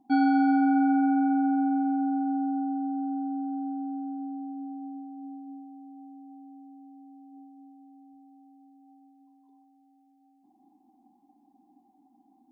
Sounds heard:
musical instrument, music